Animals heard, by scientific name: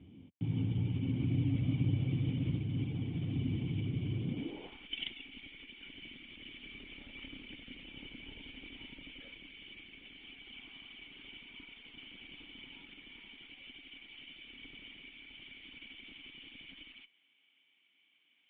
Tettigonia viridissima